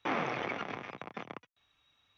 Please refer to the first sample in the sample pack for a description of how the samples were created.I went back to the first sound obtained from the amp with no other effects or processing.The digital glitch type of sound was asking to be put through a bitcrusher plug-in...So here it is.